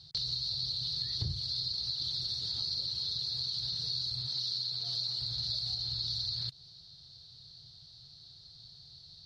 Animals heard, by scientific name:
Cyclochila australasiae